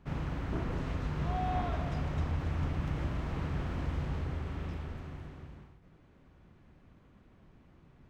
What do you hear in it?
Construction Site Sound - Take 3
atmospheric, loud, general-noise, atmosphere, background, ambience, atmos, construction, rumble, white-noise, ambient, soundscape, site, atmo, background-sound, ambiance